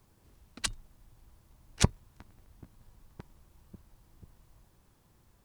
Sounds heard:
fire